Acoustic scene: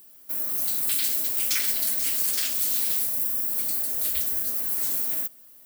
restroom